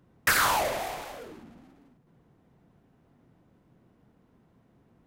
Falling effect frequently used in electro house genre.